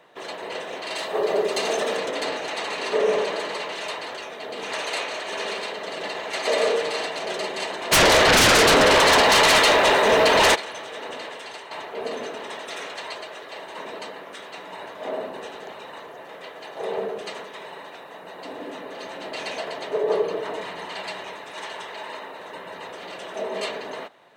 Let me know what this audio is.
GGB 0406 ChainLink SEW N
Contact mic recording of an upright guard-rail post with attached chain link fence on the Golden Gate Bridge in San Francisco, CA, USA near the southeast pedestrian approach, next to the last concrete pylon. Recorded August 20, 2020 using a Tascam DR-100 Mk3 recorder with Schertler DYN-E-SET wired mic attached to the cable with putty. Normalized after session.
chain-link, contact-mic, contact-microphone, DR-100-Mk3, DYN-E-SET, metal, Schertler, Tascam, wikiGong